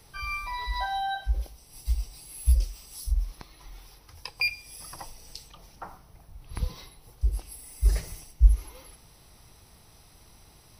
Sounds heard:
bell ringing, footsteps